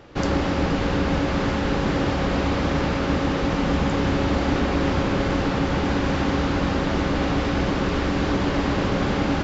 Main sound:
pump